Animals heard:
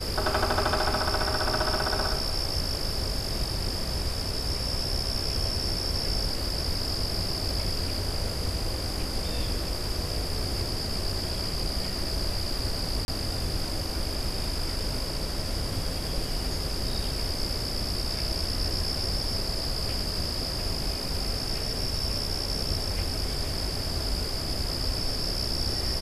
unidentified bird